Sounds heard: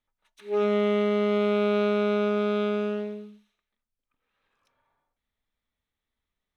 wind instrument and woodwind instrument, musical instrument, music